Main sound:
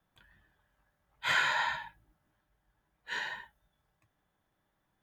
sigh